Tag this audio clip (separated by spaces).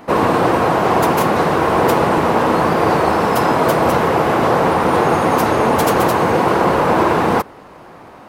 engine background motor cinematic atmosphere brazil BG field-recording FX Tascam-HD-P2 ambient factory machine Sennheiser-ME-66 machinery industrial